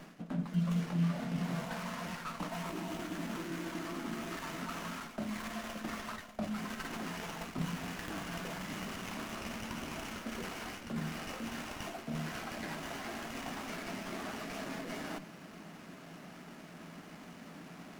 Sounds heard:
footsteps, running water, toilet flushing